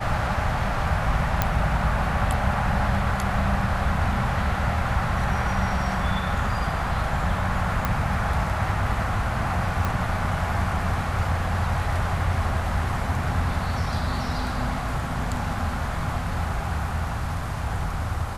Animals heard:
Common Yellowthroat, Song Sparrow